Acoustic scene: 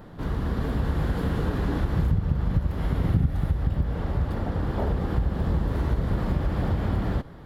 street